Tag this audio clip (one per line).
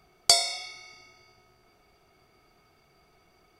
bell
crash
cymbal
live
loop
loops
rock
techno